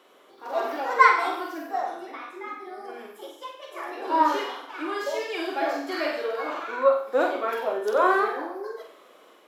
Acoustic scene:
crowded indoor